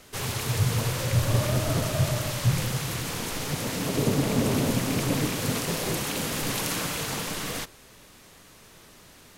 The Great Song of Summer Rain - STEREO
The whole "song" of a great summer thunder-storm. Extrem stereo of two microphones 2 metres appart.
Thunder, urban-recording, nature, Wind, Rain, outdoor, field-recording